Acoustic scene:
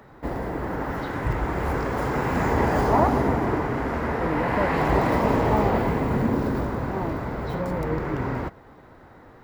residential area